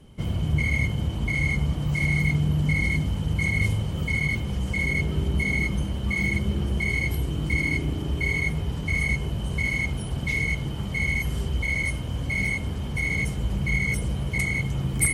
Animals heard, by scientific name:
Oecanthus rileyi